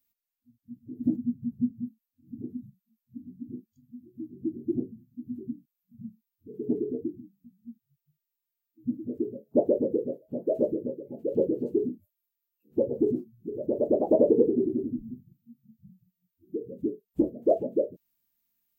Wobble Board: repeatedly flipping a hardboard at various speeds.
hardboard, OWI, Wobble, Wobble-board